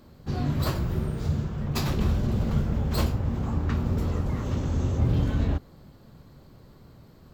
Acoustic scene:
bus